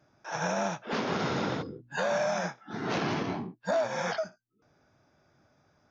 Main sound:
sigh